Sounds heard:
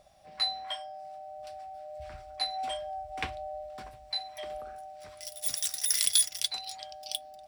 bell ringing, footsteps, keychain